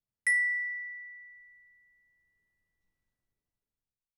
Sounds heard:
marimba and xylophone, mallet percussion, percussion, musical instrument, music